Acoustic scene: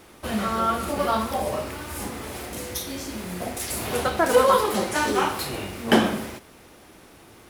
crowded indoor